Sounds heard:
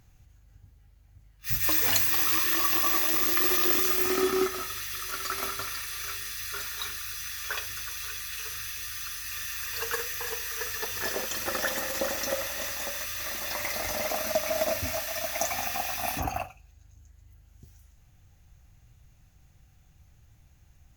running water